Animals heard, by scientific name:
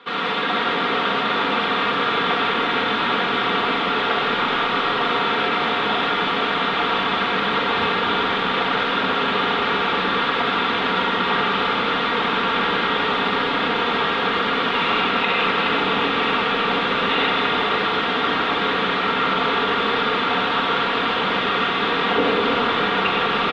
Poecilimon sanctipauli